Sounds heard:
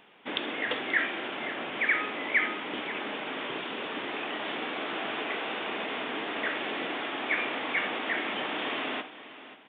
bird vocalization and bird call and bird song, bird, wild animals, animal